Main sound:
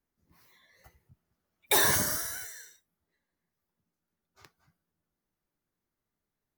cough